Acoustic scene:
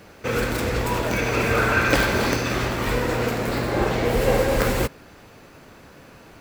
subway station